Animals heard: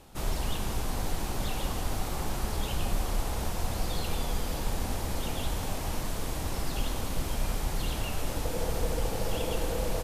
Eastern Wood pewee, Red-eyed Vireo